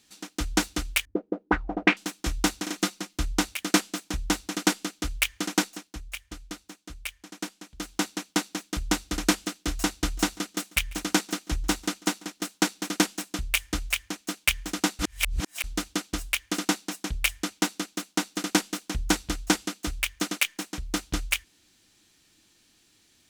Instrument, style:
drum kit, latin